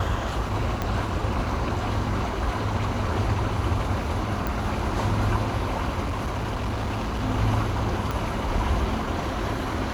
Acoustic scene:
park